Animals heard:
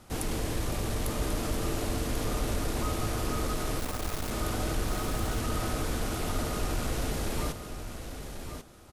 Canada Goose